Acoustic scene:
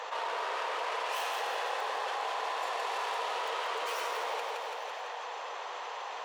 park